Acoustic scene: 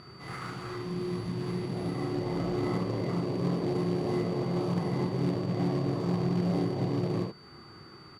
elevator